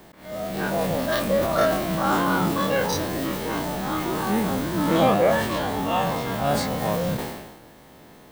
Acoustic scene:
restaurant